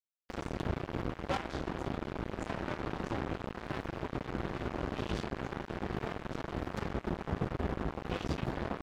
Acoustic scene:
subway